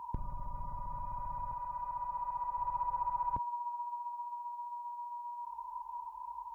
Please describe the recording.
Auditory Hallucination
THE DARK FUTURE
Dark Suspenseful Sci-Fi Sounds
Just send me a link of your work :)
Sound, scifi, ringing